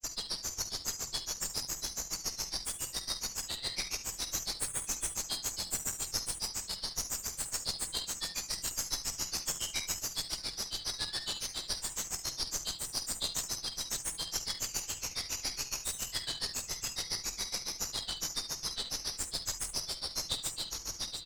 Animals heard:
Black-faced Antthrush, Black-spotted Bare-eye, Buff-breasted Wren, Spot-winged Antshrike, Striped Woodcreeper